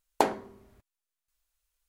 Tuba Percussion - Tom Hi
Substitute high tom sound made by breathing through a tuba. Made as part of the Disquiet Junto 0345, Sample Time.
tuba, high, drums, percussive, percussion, tom